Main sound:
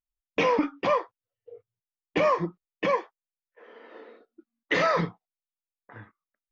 cough